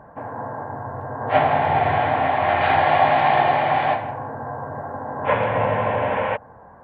Breathing man machine
The breath of an android, robot, a machine or an alien. created with the plex synthesizer.
alien, android, artificial, bionic, breath, cyborg, galaxy, intelligent, machine, robotic, sci-fi, space, spaceship